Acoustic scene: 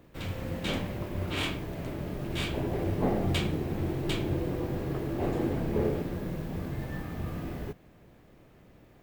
elevator